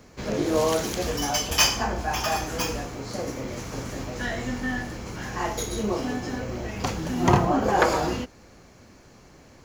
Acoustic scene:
crowded indoor